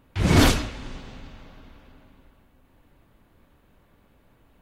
Dramatic Camera Zoom
Camera zoom sound for extra effects for your film.